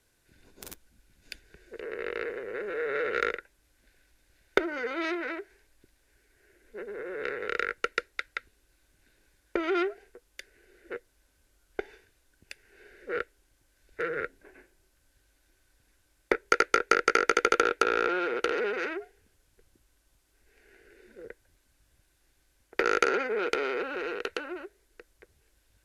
chair squeek
A chair squeaking